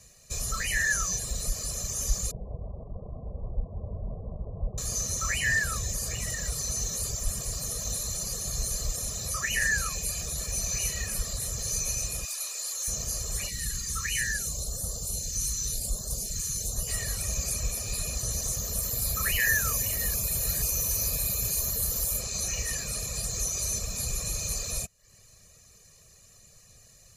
Birds and bugs and other sounds at night in the mountains near Dominical, Costa Rica. Recorded December 2015 with an iPhone.